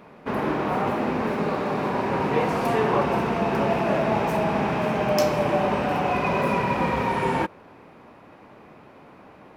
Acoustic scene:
subway station